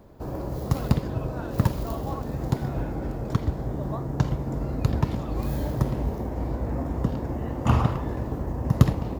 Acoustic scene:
park